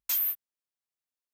this series is done through layering and processing many samples of drum sounds i synthesised using various plugins namely xoxo's vst's and zynaddsubfx mixed with some old hardware samples i made a long time ago. there are 4 packs of the same series : PERC SNARE KICK and HATS all using the same process.
synthetic, hi-hat, hithat, drums, layered, hats, high, processed, hat, hihat, hh, percussive